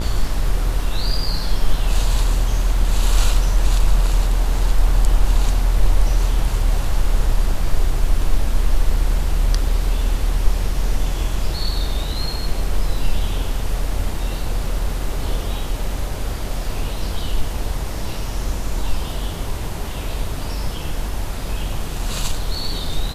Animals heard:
Eastern Wood pewee, Northern Parula, Red-eyed Vireo